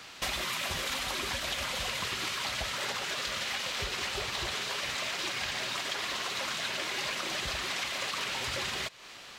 Water flowing into a drain 2
Recorder water going into a drain from a small fish pond. Can be useful also as a stream sound or small waterfall. (Check out my music on streaming services too - search for Tomasz Kucza.)
babbling, brook, creek, drain, flow, flowing, liquid, river, splash, stream, water, waterfall